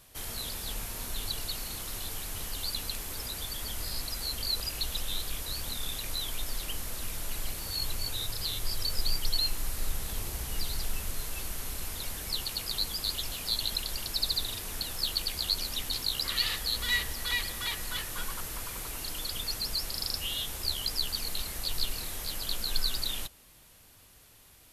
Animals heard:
Erckel's Francolin, Eurasian Skylark